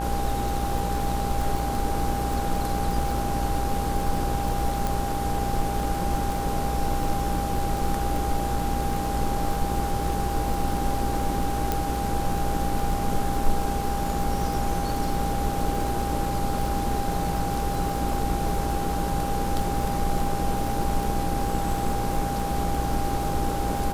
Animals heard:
Black-throated Green Warbler, Blackpoll Warbler, Brown Creeper, Winter Wren